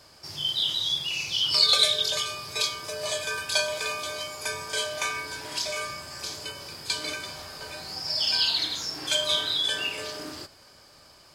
Cowbell, crickets, and birds calling. Matched Stereo Pair (Clippy XLR, by FEL Communications Ltd) into Sound Devices Mixpre-3. Recorded at Mudá (Palencia province, north Spain).